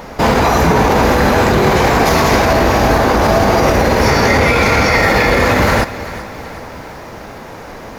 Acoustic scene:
subway station